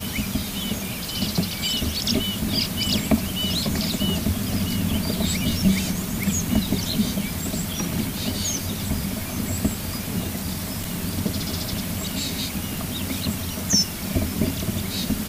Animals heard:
Mariqua Sunbird, Red-fronted Barbet